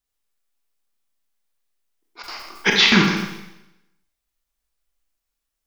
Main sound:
sneeze